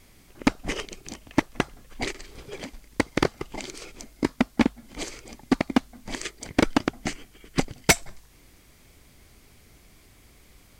Edgar Scissorhand cuts a ordinary letter paper used for printing daily stuff at the office.
crafts, hand, home, office, tools